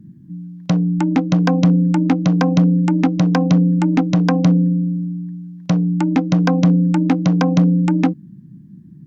maadal-solution-jhyaaure
Maadal beats played at 96 bpm with the following sequence: dhing, silence, taang, taak, dhing, naa. 4 times repetitions in 32/16 time signature. It probably matches with Jhyaaure beats, by name.
maadal, Jhyaaure, beats